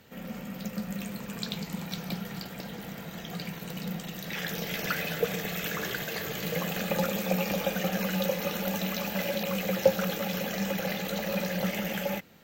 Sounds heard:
running water